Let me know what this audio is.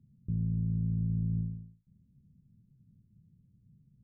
this is a bass sound, not tuned but it is a perfect loop withouth clicks
IT HAS NO PANNING EFFECT - i will do that on another sample
IT IS NOT TUNED - USE A PROGRAM THAT TUNES THE SAMPLES TO TONAL
YOU MUST USE IT ONLY IN ONE OCTAVE FROM C5 TO C6
IN OTHER OCTAVES SOUNDS NOT LIKE A NORMAL BASS